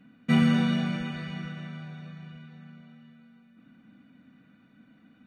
7 ca chord
a sharp hit with decay
chords, hits, samples, one, sounds, synth